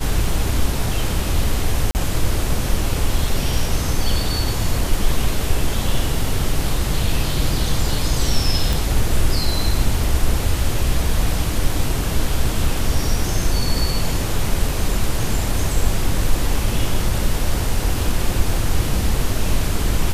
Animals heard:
Black-throated Green Warbler, Blackburnian Warbler, Ovenbird, Red-winged Blackbird